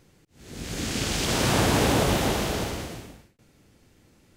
Wave hitting shore.
beach, coast, field-recording, great-yarmouth, holiday, nnsac, ocean, sea, seaside, seasideresort, shore, surf, water, wave, waves, yarmouth